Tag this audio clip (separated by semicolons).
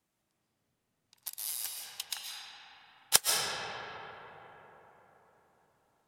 camera-click; shutter; sound-effect; Zorky-4